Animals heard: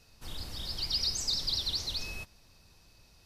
Chestnut-sided Warbler, Hermit Thrush, Mourning Warbler